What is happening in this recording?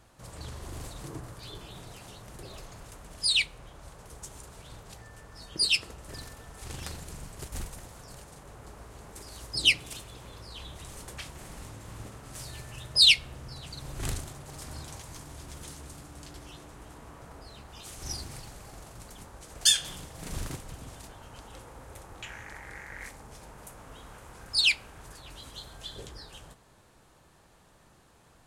Wing flaps flying many bird feeder sparrows blue jays NOTL 181224
Winter birds at bird feeder, flying eating, calls, wide stereo spaced EM172s. Niagara-on-the-Lake.
wing, flying